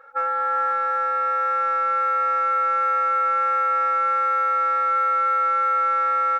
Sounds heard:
wind instrument and woodwind instrument, musical instrument, music